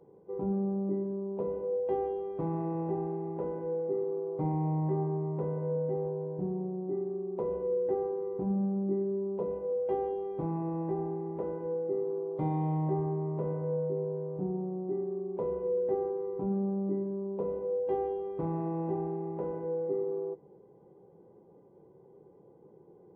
Dark loops 208 piano without melody long loop 60 bpm
60bpm, bpm, bass, loops, 60, piano, dark, loop